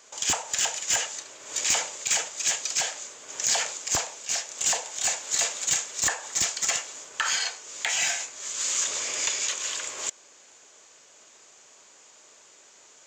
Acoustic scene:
kitchen